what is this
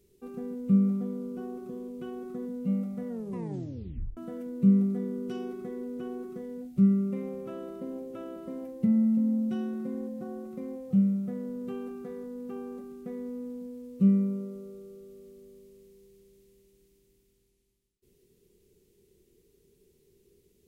PRELUDE IN G MAJOR
This is something that my on-line teacher has me playing. I took up the guitar again and even though this is a short piece it has a certain beauty to it. It should be played faster, but I think it also sounds nice at this tempo. The recording has a hiss and I don't know why as my recorder is a Yamaha Pocketrak. I tried editing out the hiss in Sound Forge but it also took away some of the music sound, so this is it as recorded. Thanks. :^)